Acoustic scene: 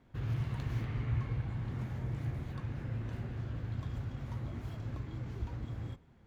park